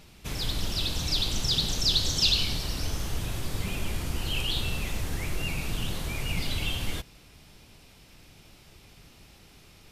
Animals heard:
Black-throated Blue Warbler, Ovenbird, Red-eyed Vireo, Rose-breasted Grosbeak